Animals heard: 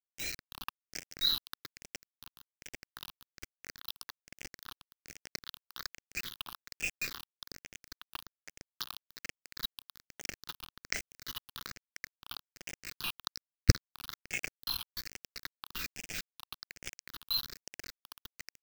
Iiwi, Omao, Red-billed Leiothrix